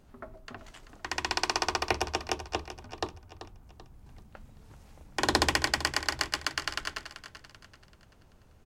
Barn Door creek
Barn Door Opening and Closing
creeks, barn, door